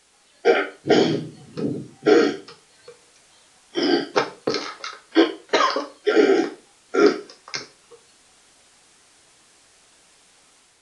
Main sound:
throat clearing